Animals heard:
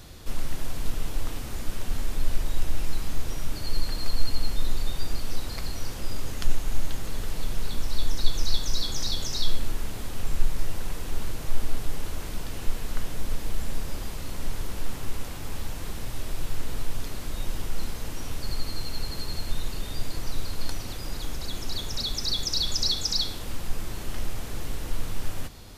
Ovenbird, Winter Wren